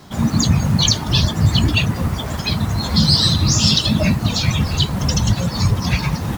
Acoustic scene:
park